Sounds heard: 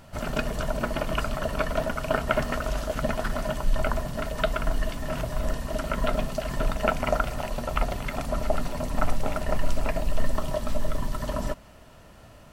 boiling, liquid